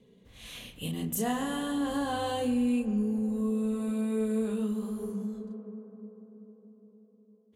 "in a dying world" V2
Me singing "in a dying world", chest voice (low). The clip preview might have squeaks, but the download is high quality and squeak free.
Recorded using Ardour with the UA4FX interface and the the t.bone sct 2000 mic.
You are welcome to use them in any project (music, video, art, interpretive dance, etc.). If you would like me to hear it as well, send me a link in a PM.
BPM 100